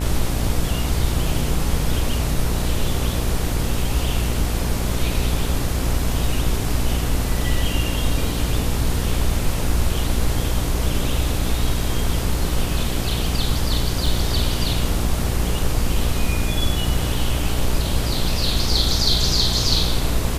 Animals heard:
Ovenbird, Red-eyed Vireo, Wood Thrush